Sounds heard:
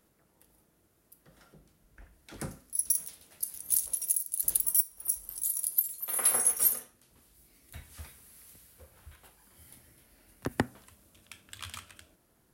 door open close, footsteps, keyboard typing, keychain